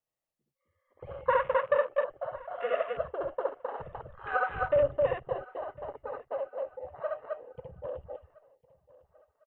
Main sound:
laughter